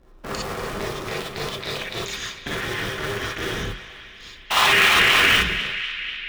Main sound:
throat clearing